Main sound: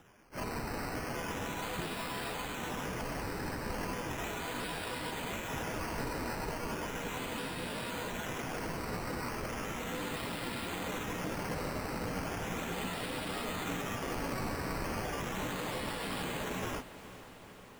pump